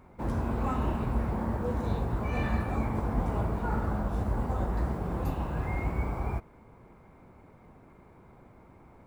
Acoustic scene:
residential area